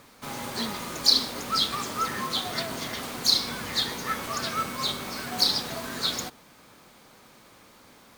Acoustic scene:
park